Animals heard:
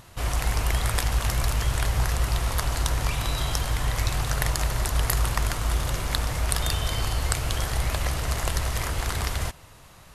Wood Thrush